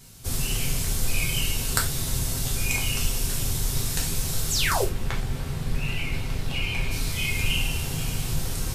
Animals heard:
American Robin, Ovenbird, Red-eyed Vireo